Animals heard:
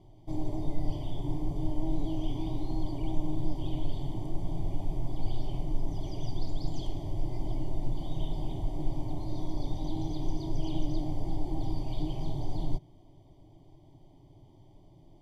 Chestnut-sided Warbler, Eastern Wood pewee, Ovenbird, Red-eyed Vireo